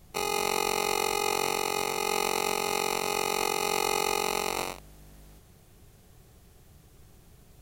Recordings made with my Zoom H2 and a Maplin Telephone Coil Pick-Up around 2008-2009. Some recorded at home and some at Stansted Airport.
bleep, buzz, coil, electro, field-recording, magnetic, pickup, telephone